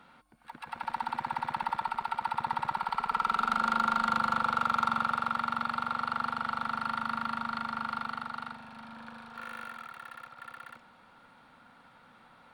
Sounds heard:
mechanisms